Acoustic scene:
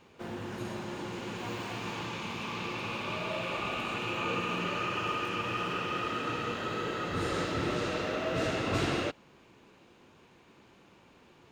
subway station